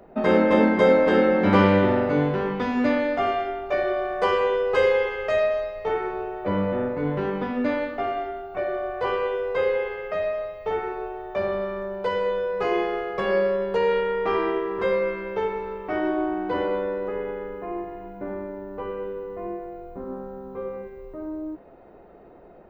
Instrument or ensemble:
solo piano